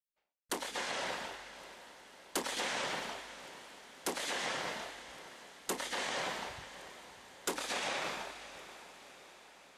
Rifle Shots
Shots from a Sako85 Hunting Rifle, has been noise-reduced so sounds a little bit metallic, but still more than servicable.